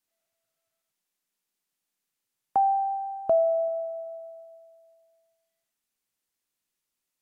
14 various synthesized bell tones, originally created as chimes to precede paging announcements. Made with a modular synthesizer
tone, paging